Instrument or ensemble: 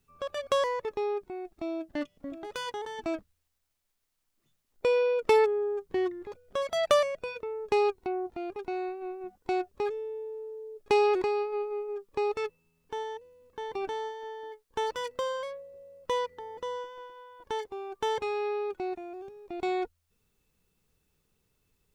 acoustic guitar